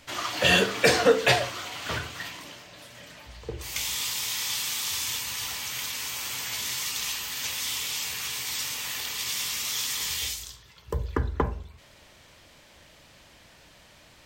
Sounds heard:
running water, toilet flushing